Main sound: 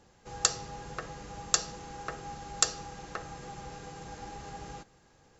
valve